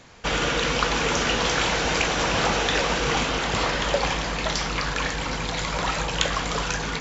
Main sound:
pump